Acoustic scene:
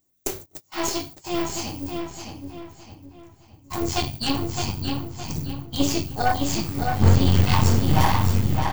elevator